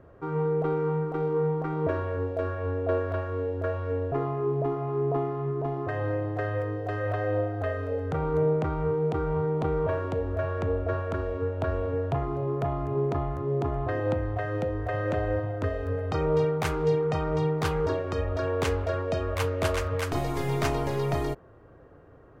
robot-dance
Spacey-sounding robot dance loop created in LMMS and processed with Audacity. Enjoy. Created April 4, 2020.